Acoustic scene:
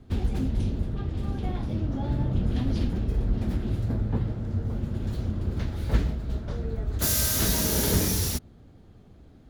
bus